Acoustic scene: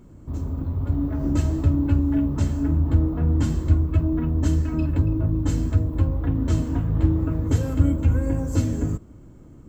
car